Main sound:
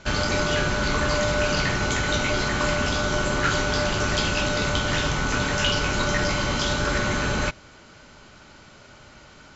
pump